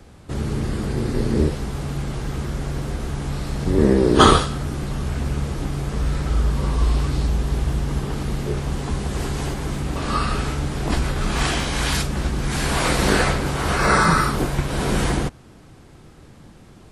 Moving while I sleep. I didn't switch off my Olympus WS-100 so it was recorded.
household, breath, bed, field-recording, human, noise, body, lofi, nature